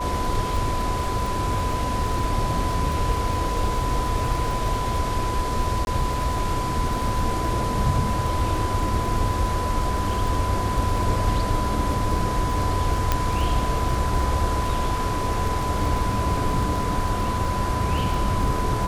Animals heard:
Great Crested Flycatcher